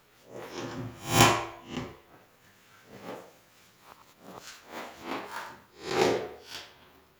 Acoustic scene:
restroom